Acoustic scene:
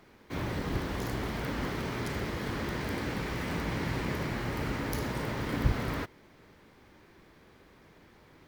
residential area